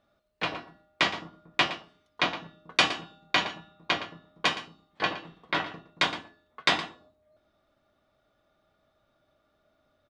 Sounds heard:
tools